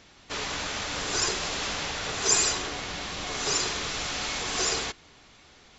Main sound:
slide rail